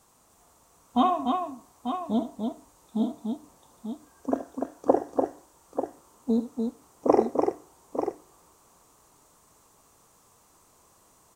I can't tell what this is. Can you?
Small sounds that pidgeons do. Used for a personal work, mainly to complement some small actions of birds.